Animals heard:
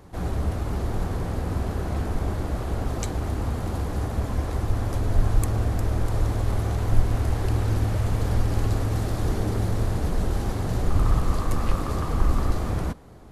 Yellow-bellied Sapsucker